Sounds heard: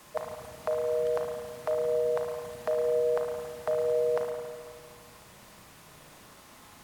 telephone, alarm